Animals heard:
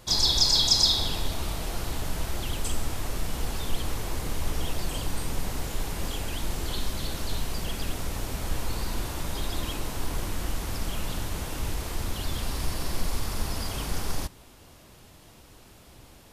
Eastern Chipmunk, Ovenbird, Red Squirrel, Red-eyed Vireo